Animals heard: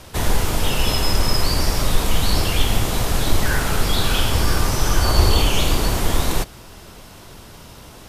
American Crow, Black-throated Green Warbler, Red-eyed Vireo